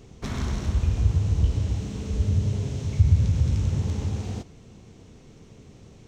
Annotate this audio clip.
Atmosphere Bombshelter (Loop)
rumble, background-sound, explosion, war, drop, airplane, steam, atmosphere, drain, atmos, sinister, atmo, bombs, terrifying, noise